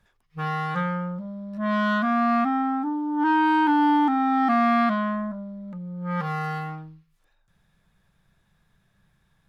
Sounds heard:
wind instrument and woodwind instrument, musical instrument, music